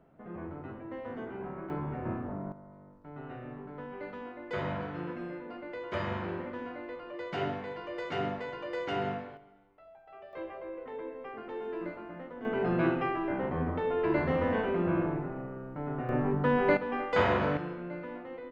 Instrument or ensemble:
solo piano